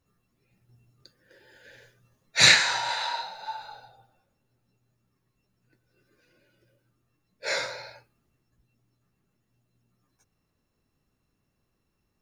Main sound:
sigh